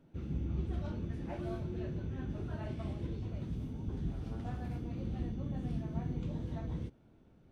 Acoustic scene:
subway